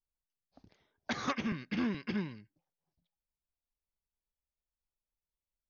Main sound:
throat clearing